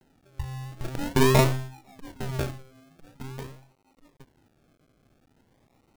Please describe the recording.
Good day. This atmosphere, texture sound make by Synth1. Hope - you enjoy/helpful
effects, fx, gameaudio, gamesound, sfx, sound-design, sounddesign